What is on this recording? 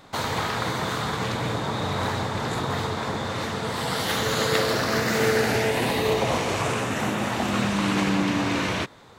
some relaxing fountain sounds
Fountain, water, outside